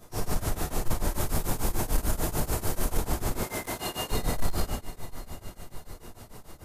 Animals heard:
Hermit Thrush